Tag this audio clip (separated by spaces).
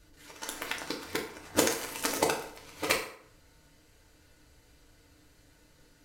crack step freeze frost sound foot walk field-recording footstep effect cold frozen snow ice BREAK winter